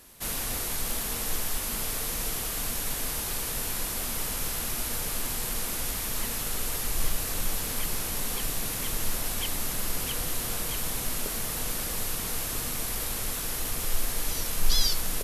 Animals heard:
Chinese Hwamei, Hawaii Amakihi